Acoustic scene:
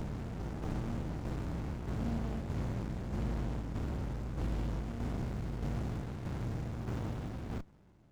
subway